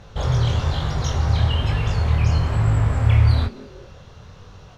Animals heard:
Gray Catbird, Ovenbird